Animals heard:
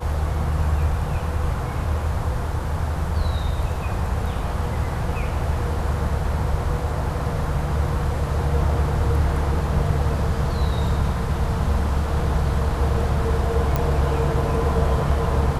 Baltimore Oriole, Red-winged Blackbird